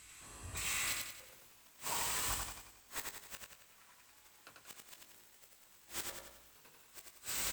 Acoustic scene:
kitchen